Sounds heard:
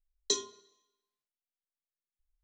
cowbell, bell